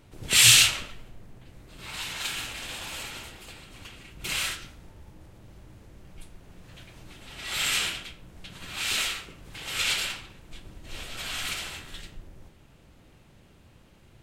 Recorded with a zoom H6. Opening and closing curtains in different ways.